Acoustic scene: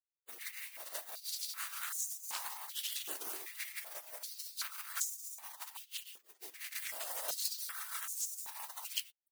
restroom